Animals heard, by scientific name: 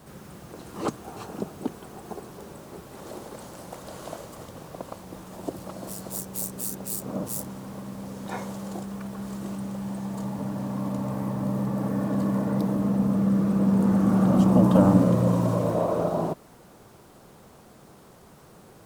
Omocestus petraeus